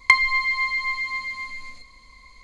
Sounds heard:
keyboard (musical), musical instrument, music